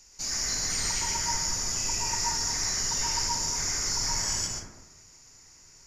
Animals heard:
Yellow-rumped Cacique, unidentified bird